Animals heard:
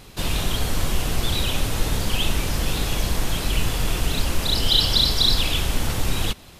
Mourning Warbler, Red-eyed Vireo